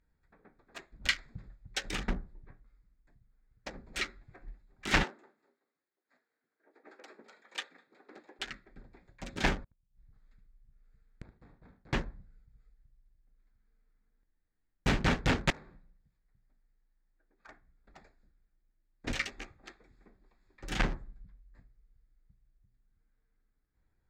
break through blocked door
This is the sound of someone trying to break through an ordinary wooden door (house interior) that's being blocked by another person from the other side. You can hear the doorknob being tested, the person outside trying to open the door but having it slammed shut again, banging loudly on the door, then throwing their body against it. This is recorded from the perspective of the person blocking the door (i.e. the noise is outside, the mic is inside).
Recorded with a Blue Yeti mic in Audacity.